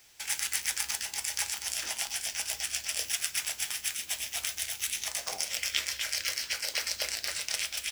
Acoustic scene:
restroom